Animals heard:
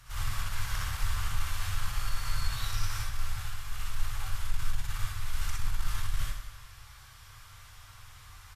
Black-throated Green Warbler